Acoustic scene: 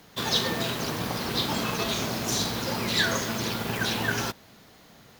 park